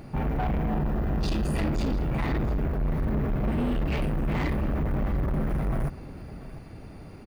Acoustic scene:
elevator